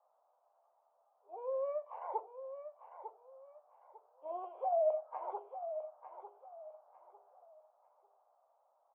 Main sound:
sneeze